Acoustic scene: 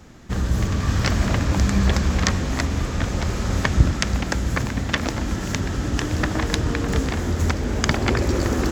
street